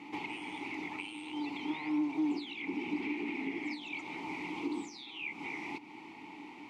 ambiance near a Visitor center at Doñana wetlands, south Spain. Mostly bird calls (sparrows, thrushes...).Soundman OKM and Sony MZ-N10 MD
ambiance, autumn, binaural, birds, marsh, nature, sparrows, thrush